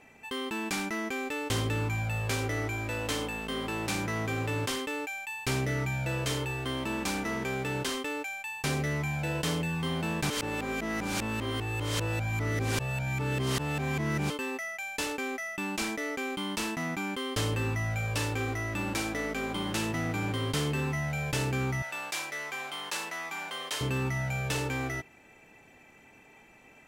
Pixel Song #21
Music, Pixel, Short